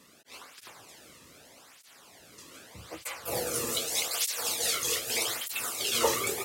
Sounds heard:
running water